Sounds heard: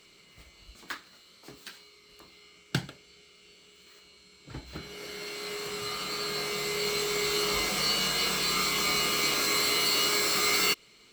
door open close, footsteps, vacuum cleaner